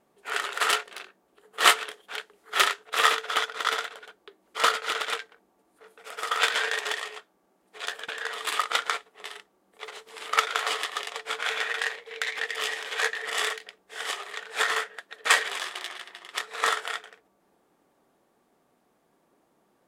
pill bottle being shaken